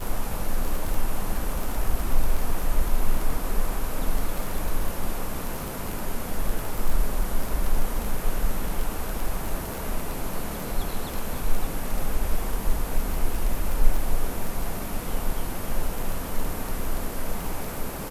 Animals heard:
Rock Wren